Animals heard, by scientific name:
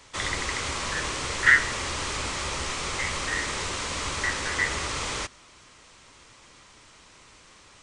Boana bischoffi